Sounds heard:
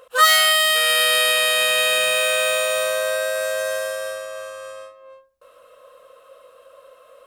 harmonica, musical instrument, music